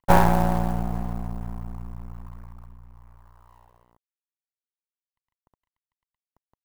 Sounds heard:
thump and thud